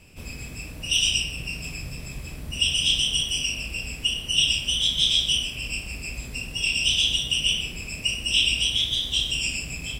Some cacomixtles (ringtail) make their characteristic noise at night, in the suburbs of Mexico City.
Sennheiser Ambeo Smart Headphones, Noise reduction and normalization on Audacity.